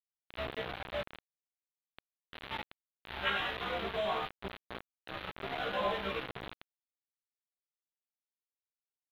Interior Bar 2
Ambience inside a Spanish Bar